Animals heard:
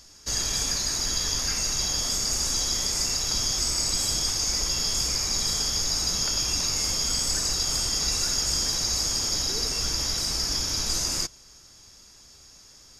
Amazonian Motmot, Hauxwell's Thrush, unidentified bird